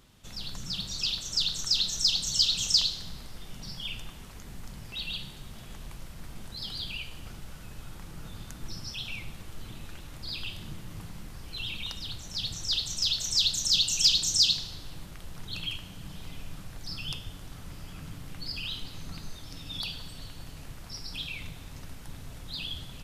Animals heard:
American Crow, Indigo Bunting, Ovenbird, Red-eyed Vireo